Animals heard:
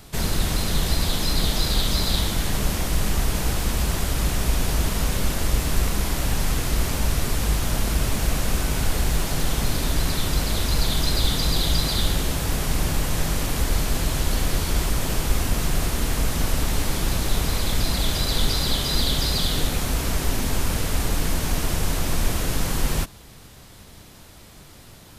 Ovenbird